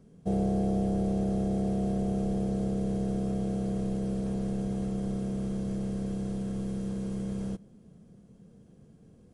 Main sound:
piano